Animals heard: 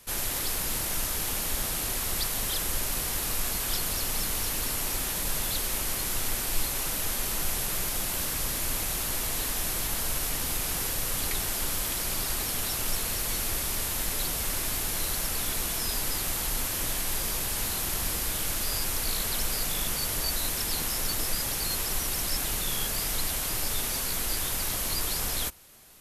Eurasian Skylark, Hawaii Amakihi, House Finch